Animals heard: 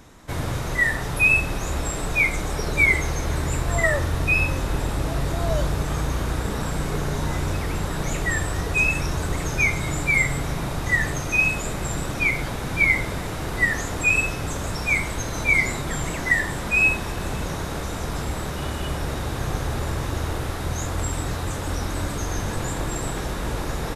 Steely-vented Hummingbird, Yellow-backed Oriole